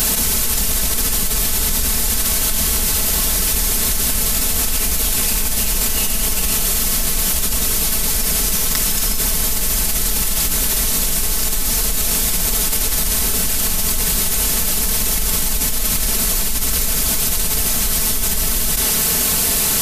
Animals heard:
Black-throated Green Warbler, Scarlet Tanager